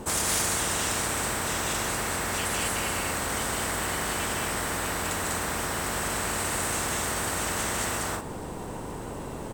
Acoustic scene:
car